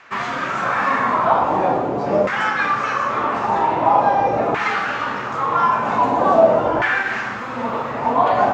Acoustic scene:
crowded indoor